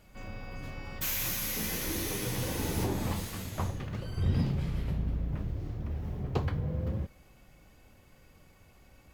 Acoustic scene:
bus